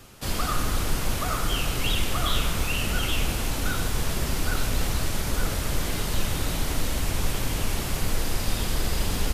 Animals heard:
American Crow, Pine Warbler, Scarlet Tanager